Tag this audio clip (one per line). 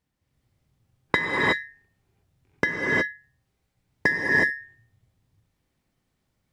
concrete-block
effect
hit
stone
strike